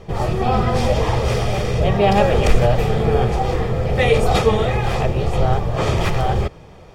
A safe recording in the OHS Lunch room. I mean safe, because people are allowed to use any electronic device, During lunch.